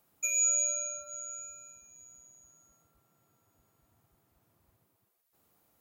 Wrench hit D3
Recorded with DPA 4021.
A chrome wrench/spanner tuned to a D3.
tonal, chrome, percussive, dissonant, metal, ring, Wrench, spanner, high, hit, harmonics